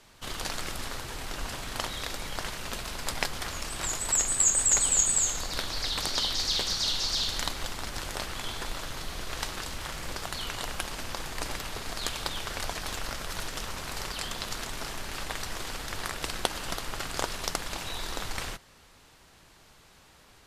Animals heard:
Black-and-white Warbler, Blue-headed Vireo, Ovenbird